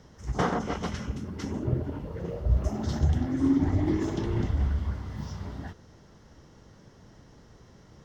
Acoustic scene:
bus